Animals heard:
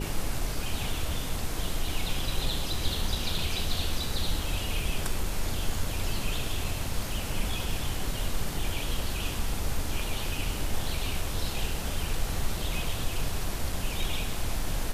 Ovenbird, Red-eyed Vireo